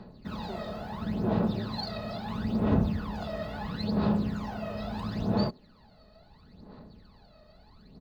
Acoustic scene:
street